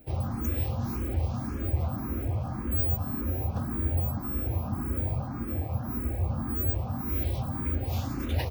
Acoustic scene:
bus